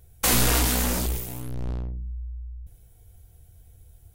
FM Crash Cymbal 3
Using AudioSauna's FM synth, an emulation of the Yamaha DX21, I have created a complete/near-complete percussion kit which naturally sounds completely unrealistic. This is one of those, a crash cymbal, the third I created.
crash, synth, percussion, cymbal, FM